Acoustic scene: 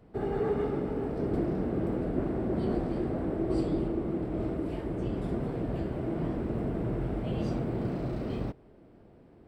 subway